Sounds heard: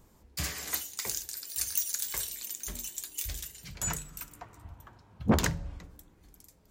door open close, footsteps, keychain